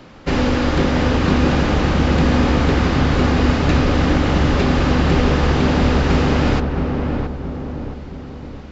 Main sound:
slide rail